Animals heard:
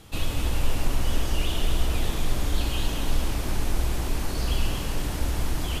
Red-eyed Vireo